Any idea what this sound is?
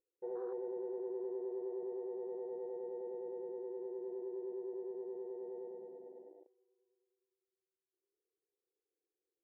ruimte trompet2
some sort of space brass lead pad thing